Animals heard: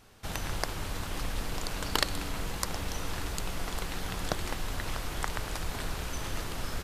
Black-throated Green Warbler